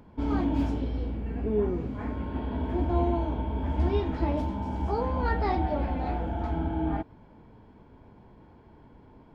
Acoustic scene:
subway